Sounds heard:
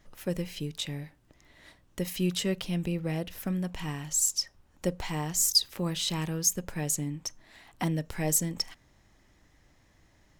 female speech and woman speaking, speech, human voice